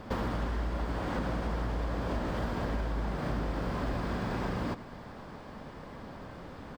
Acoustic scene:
residential area